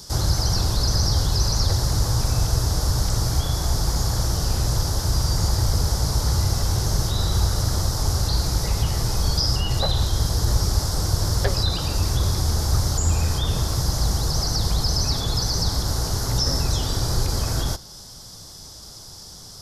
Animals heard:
Common Yellowthroat, Eastern Towhee, Gray Catbird